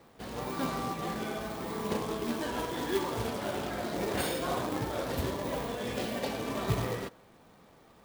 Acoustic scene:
cafe